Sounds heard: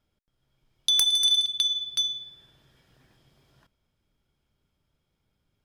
glass, bell